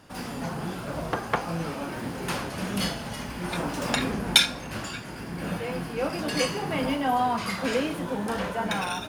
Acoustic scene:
restaurant